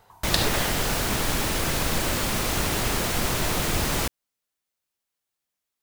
When your hero punches back!
attack, fight, heavy, intense, punch, reverb